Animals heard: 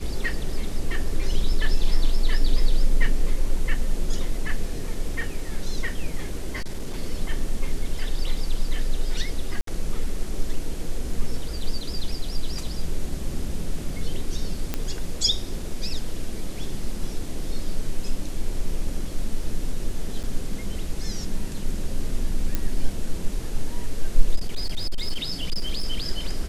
Chinese Hwamei, Erckel's Francolin, Hawaii Amakihi